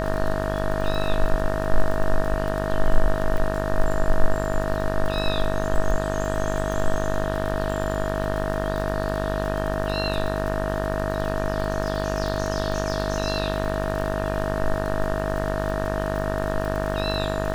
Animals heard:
American Crow, Black-and-white Warbler, Blue Jay, Brown Creeper, Hairy Woodpecker, Ovenbird, Rose-breasted Grosbeak